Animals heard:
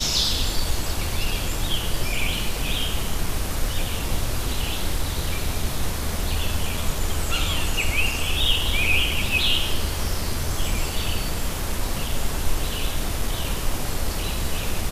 Black-capped Chickadee, Black-throated Green Warbler, Blackburnian Warbler, Ovenbird, Red-eyed Vireo, Scarlet Tanager, Yellow-bellied Sapsucker